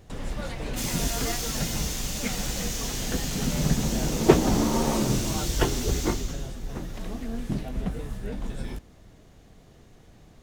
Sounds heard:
subway and metro and underground, rail transport, vehicle